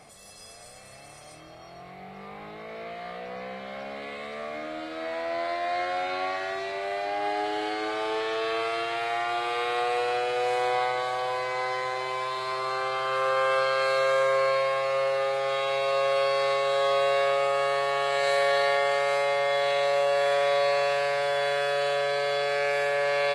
6-1-09 Kalihi Model 5T
6-02-09. Monthly statewide siren test. Federal Signal 5T 3-phase dual tone siren. Located at the entrance to Kalihi elementary school.
5t, binaural, civil, defense, disaster, emergency, hawaii, honolulu, hurricane, outdoor, raid, siren, test, tornado, tsunami, warning